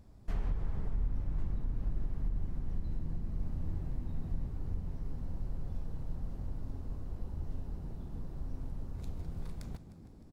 Slamming shut and opening a huge metal warehouse door on rollers. Metal on metal sounds, with huge boom at the end.
Sound Devices 722
Behringer ECM 800
door, field-recording, metal, open, phoenix, shut, slam, urban, warehouse